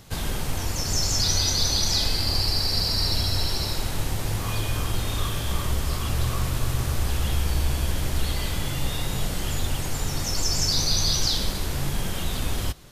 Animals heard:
Blackburnian Warbler, Blue Jay, Chestnut-sided Warbler, Common Raven, Eastern Wood pewee, Hermit Thrush, Pine Warbler, Red-breasted Nuthatch, Red-eyed Vireo